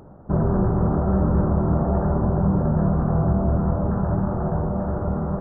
A few very strange tracks, from a down-pitched cymbal.